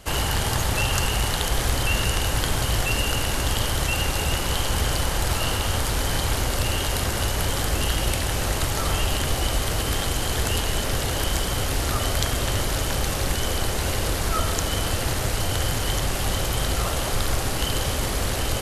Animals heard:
Canada Goose